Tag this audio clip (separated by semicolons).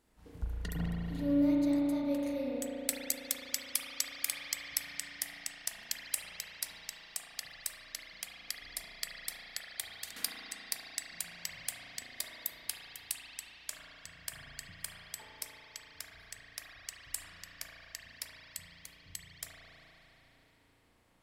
france; mysounds